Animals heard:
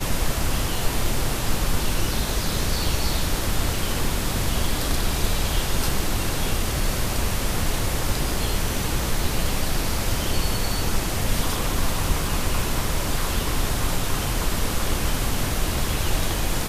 Black-throated Green Warbler, Ovenbird, Red-eyed Vireo